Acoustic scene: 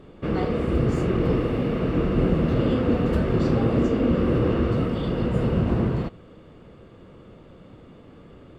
subway